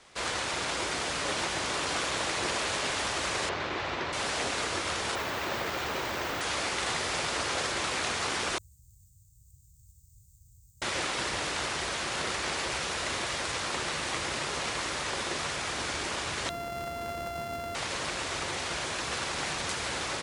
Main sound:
rain